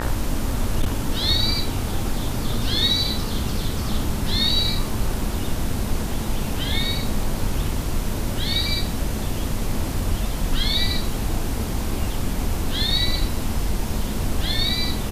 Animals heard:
Hermit Thrush, Ovenbird, Red-eyed Vireo